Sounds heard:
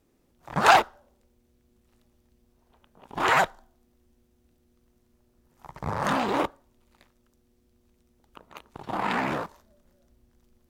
zipper (clothing), domestic sounds and home sounds